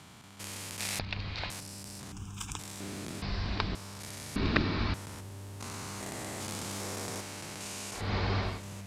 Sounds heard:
walk and footsteps